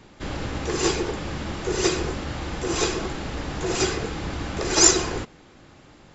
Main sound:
slide rail